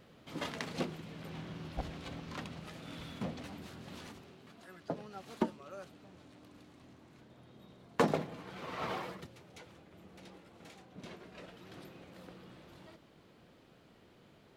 Lima construccion
construction, worker